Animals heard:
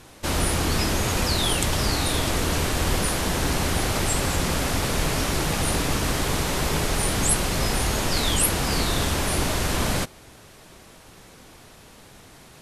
Rufous-collared Sparrow